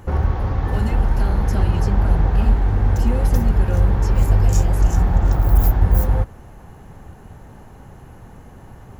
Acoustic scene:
car